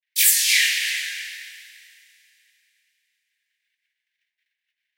Long (duration) laser shot